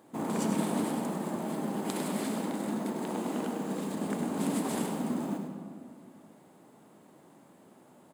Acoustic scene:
car